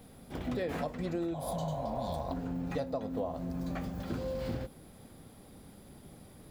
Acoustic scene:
restaurant